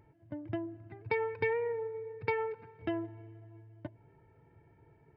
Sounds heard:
electric guitar, guitar, plucked string instrument, musical instrument, music